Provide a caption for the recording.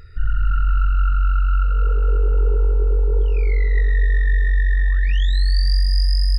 Antony EPNordLead 3
nordlead, 3